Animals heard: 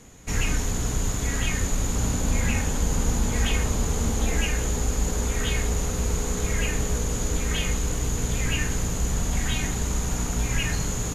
Long-tailed Manakin